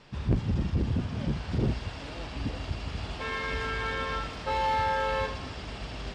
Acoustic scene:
street